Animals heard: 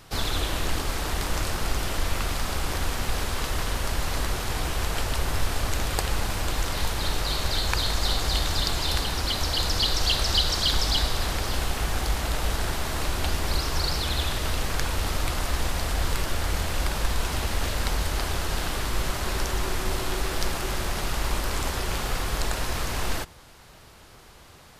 Mourning Warbler, Ovenbird